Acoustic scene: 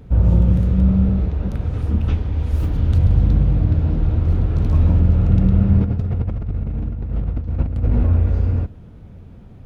bus